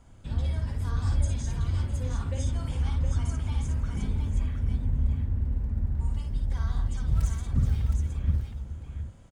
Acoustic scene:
car